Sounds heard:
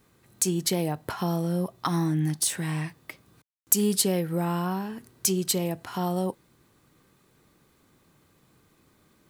female speech and woman speaking, speech, human voice